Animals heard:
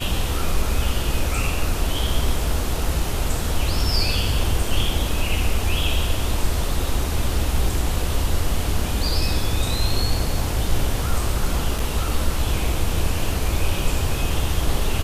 Eastern Wood pewee, Red-eyed Vireo, Scarlet Tanager